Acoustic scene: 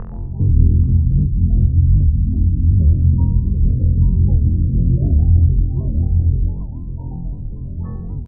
subway